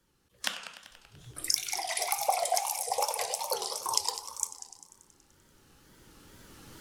AGUA NO COPO
glass, liquid, water